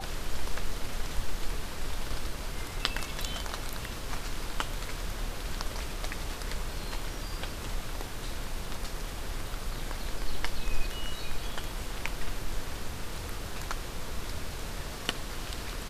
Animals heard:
Hermit Thrush, Ovenbird